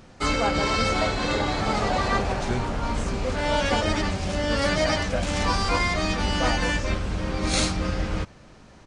AMBY FISARMONICA PARIGI MONO
sound recorded in Rome on Ferrari street with an iphone